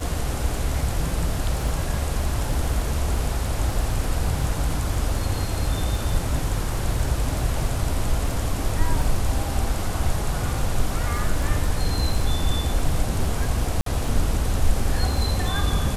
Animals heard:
Black-capped Chickadee